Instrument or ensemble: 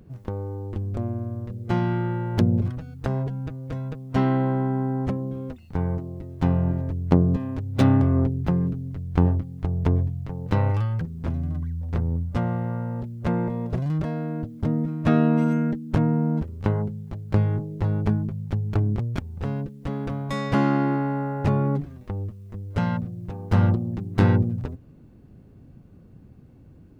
acoustic guitar